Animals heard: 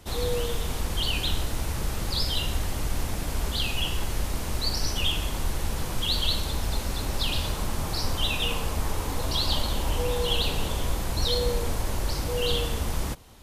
Common Yellowthroat, Mourning Dove, Ovenbird, Purple Finch, Red-eyed Vireo